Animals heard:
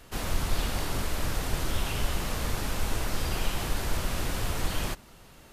Red-eyed Vireo